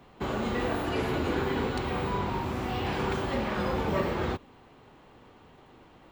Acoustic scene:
restaurant